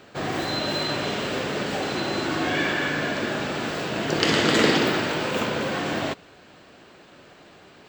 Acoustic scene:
subway station